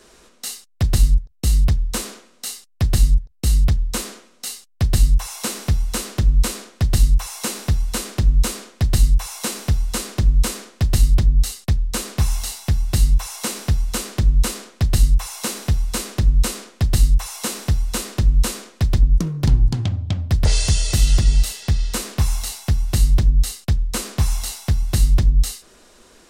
I created these perfect Drum Beat/loops using my Yamaha PSR463 Synthesizer, my ZoomR8 portable Studio, Hydrogen, Electric Drums and Audacity.
trap, rhythm, rap, techno, hip, Drum, dub, house, club, music, rock, beat, jazz, edm, loop, hop, step, bpm, hydrogen